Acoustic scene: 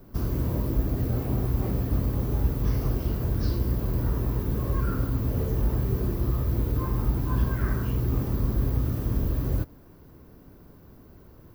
residential area